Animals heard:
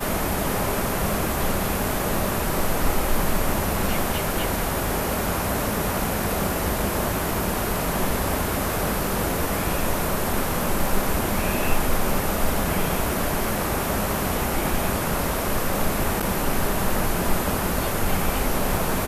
Clark's Nutcracker